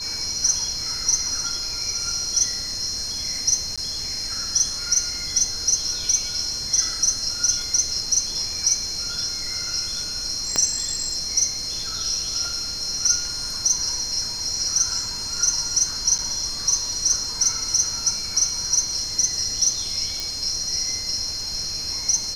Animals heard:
Dusky-capped Greenlet, Dusky-throated Antshrike, Gray Antbird, Hauxwell's Thrush, Purple-throated Fruitcrow, Thrush-like Wren, White-throated Toucan